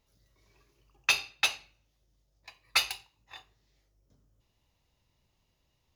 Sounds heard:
cutlery dishes